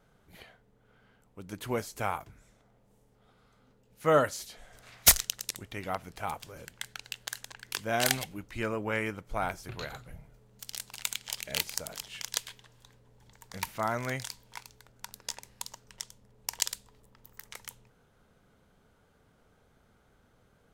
Pouring a Monster Mega Energy Drink
This is me narrating a sound of a Monster Mega Energy Drink being opened, with a twist top and plastic wrap. Recorded with a Yeti Stereo microphone, by Blue Microphones.
Monster, Drink, Narration, Monster-Mega, Opening, Energy, Drinking